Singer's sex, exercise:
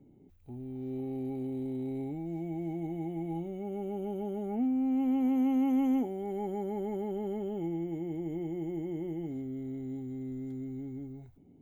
male, arpeggios